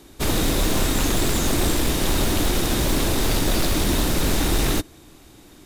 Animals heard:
Black-and-white Warbler